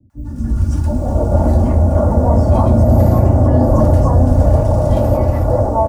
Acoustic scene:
bus